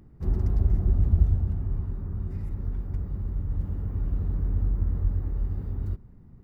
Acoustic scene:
car